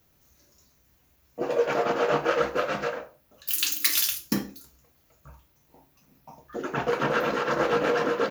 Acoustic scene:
restroom